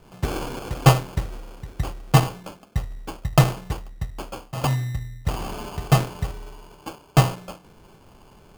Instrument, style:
drum kit, rock